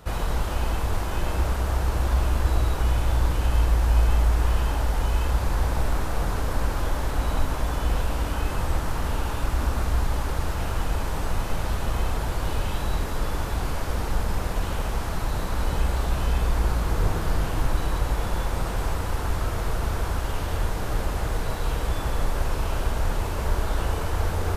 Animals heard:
Cedar Waxwing, Red-breasted Nuthatch